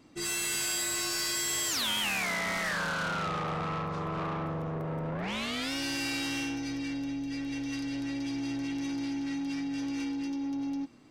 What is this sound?
Ya Weirdo
Kinda weird sound for the Morphagene. No splices set. Great live sound.
weird, morphagene, styled, strange, mgreel, synthesized